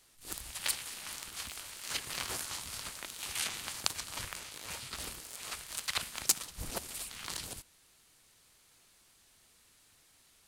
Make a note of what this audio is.
plastic - bubble wrap - handling 01
squeezing and handling a wad of bubble wrap.